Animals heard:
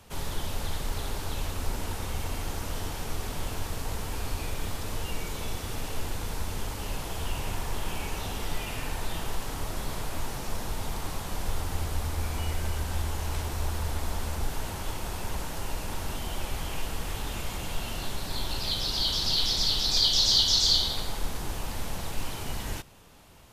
Ovenbird, Scarlet Tanager, Wood Thrush